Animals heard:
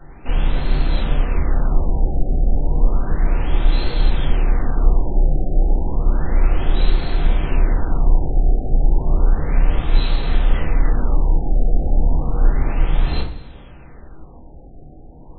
American Robin, Brown Creeper, Ovenbird, Purple Finch